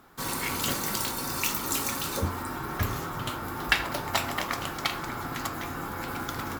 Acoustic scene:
restroom